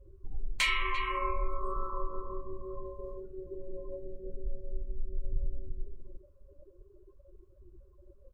metal bell
the sound of two aluminum tubes hitting together. recorded by a SONY Linear PCM recorder in a metal-welding warehouse.
bell, metal, ai09